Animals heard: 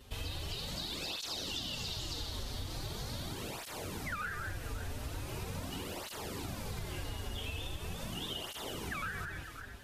Ovenbird, Scarlet Tanager, Veery, Wood Thrush